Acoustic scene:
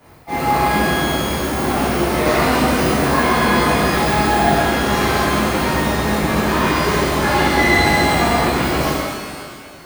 cafe